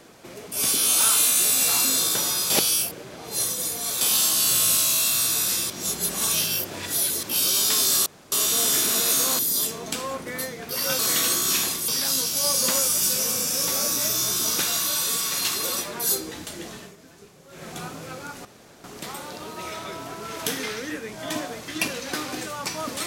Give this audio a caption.
workers cuban +bandsaw
Group of cuban men working on a small new building beside other buildings. bandsaw cutting stuff often heard over the chatter, chipping sounds, and light, offmic traffic.
bandsaw, construction, crowd, cuba, walla, workers